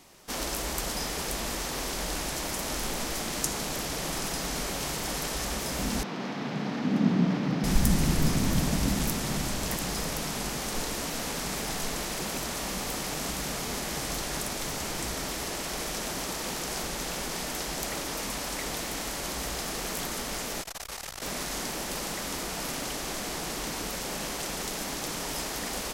Spring Night Rain2 - (Evosmos - Salonika) 03:15 15.05.12
Thunderstorm and heavy rain again. I recorded this rain sample at 3 in the morning from the balcony of my house.
Using the Adobe Audition 5.5, I increased >7050 Hz freq. region and I added, 60% Reverb, 20% Exciter, 30% Widener, 20% Loudness Maximizer from the "Mastering Effect".
Storm, Environment, Thunder, Ambient, Relax, Night, Rain, Water